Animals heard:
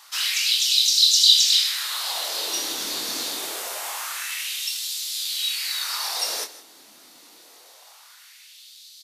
Black-throated Blue Warbler, Black-throated Green Warbler, Eastern Chipmunk, Ovenbird, Red-eyed Vireo